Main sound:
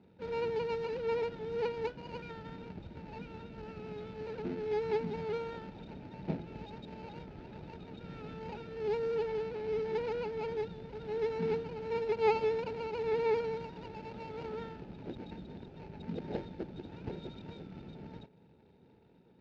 mosquito